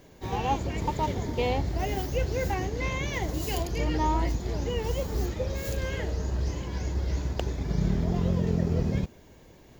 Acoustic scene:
residential area